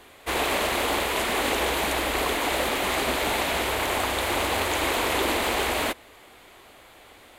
The River Tay emerges from Loch Tay
at Kenmore, and flows from there to Perth which, in historical times,
was the lowest bridging point of the river. Below Perth the river
becomes tidal and enters the Firth of Tay. This bit was recorded near Kenmore in October 2007 with the Soundman OKM II microphone and a Sharp Minidisk recorder.